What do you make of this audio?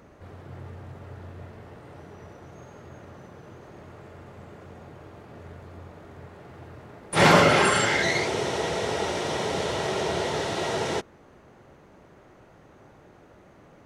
Scary Machine Startup
The roar of a industrial rooftop ventilator coming to life (starts at 00:10). It is a large and scary whirring, mechanical, grinding sound.
Used in Episode 10, "Decoherence" of the Genius-podcast audio drama, and used to be the sound of the Thames Flood Gate being deployed.
scary, factory, IGNITION, air-conditioner, start, machinery, machine, large, outdoor, motor, industrial, ventilator, mechanical, engine, grinding, noise